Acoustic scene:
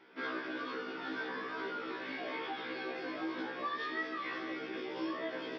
park